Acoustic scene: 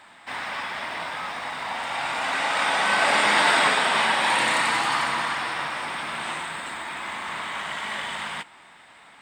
street